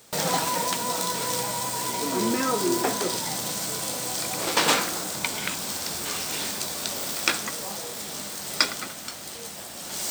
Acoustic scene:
restaurant